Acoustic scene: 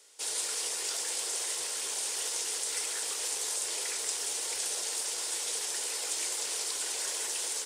restroom